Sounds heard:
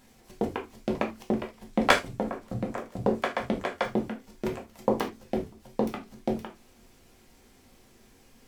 run